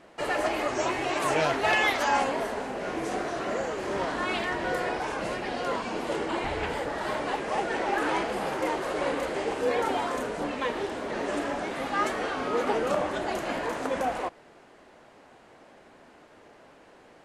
raw recital applause loudest
Raw unedited sounds of the crowd in a auditorium during a Christmas recital recorded with DS-40. You can edit them and clean them up as needed.
applause, audience, auditorium, crowd